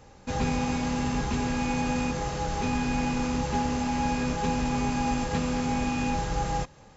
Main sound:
slide rail